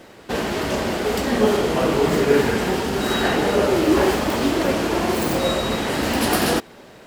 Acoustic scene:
crowded indoor